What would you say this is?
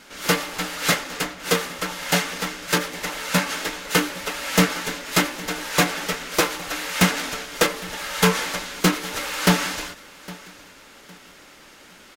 A snare drum played with brush sticks by my friend Mark Hage. Unprocessed, some room ambience but not too much. (98 bpm)